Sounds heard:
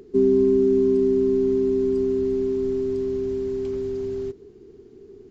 mallet percussion, percussion, musical instrument, music